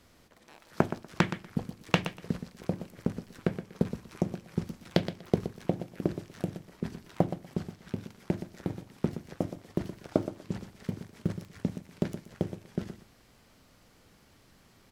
concrete 18c trekkingboots run
Running on concrete: trekking boots. Recorded with a ZOOM H2 in a basement of a house, normalized with Audacity.
steps, footstep, step, footsteps